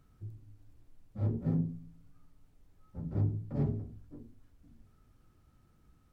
Wasser - Badewanne halbvoll, Bewegung
Half-filled bathtub with movement sounds
field-recording, bathtub, movement